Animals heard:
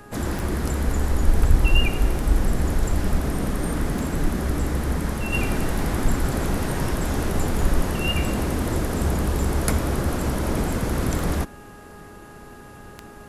Tufted Titmouse